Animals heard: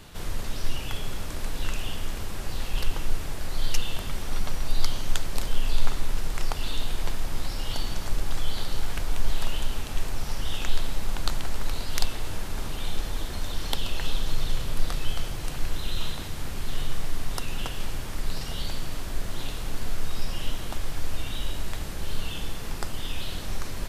Black-throated Green Warbler, Ovenbird, Red-eyed Vireo